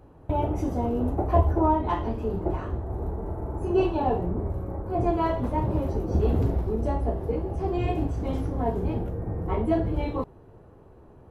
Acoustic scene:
bus